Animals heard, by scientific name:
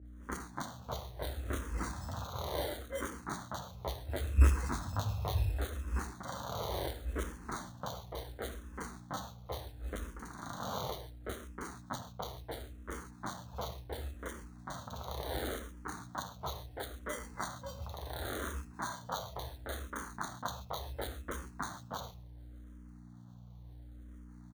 Kikihia muta